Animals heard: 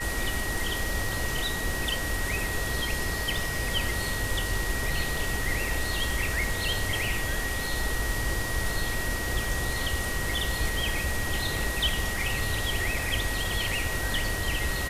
Black-headed Grosbeak